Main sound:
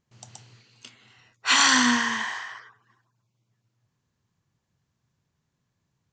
sigh